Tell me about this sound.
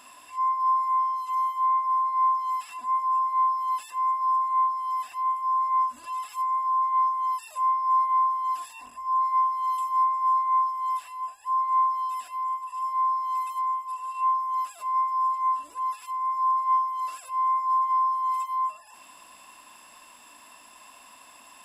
Wine Glass Sustained Hard Note C6
Wine glass, tuned with water, rubbed with pressure in a circular motion to produce sustained distorted tone. Recorded with Olympus LS-10 (no zoom) in a small reverberating bathroom, edited in Audacity to make a seamless loop. The whole pack intended to be used as a virtual instrument.
Note C6 (Root note C5, 440Hz).
clean, drone, glass, hard, instrument, loop, melodic, noisy, note, pressed, pressure, sustained, texture, tone, tuned, water, wine-glass